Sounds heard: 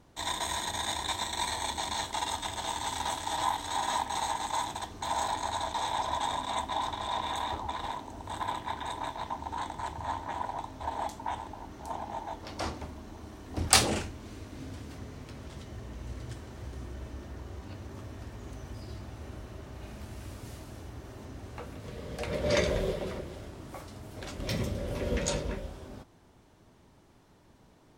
coffee machine, window open close